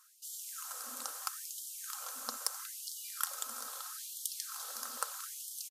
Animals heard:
Ovenbird, Wood Thrush